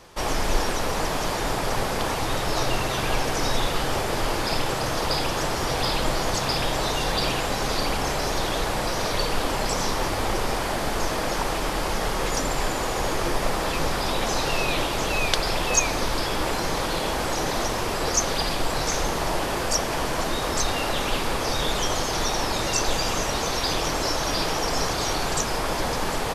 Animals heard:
Brown Jay, Cabanis's Wren